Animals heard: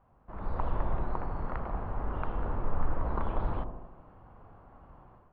Eastern Wood pewee, Red-eyed Vireo